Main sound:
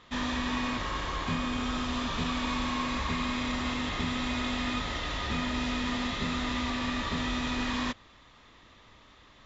slide rail